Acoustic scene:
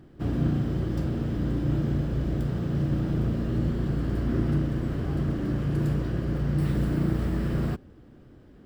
subway